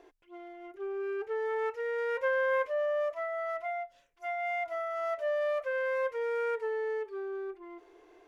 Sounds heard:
wind instrument and woodwind instrument, musical instrument, music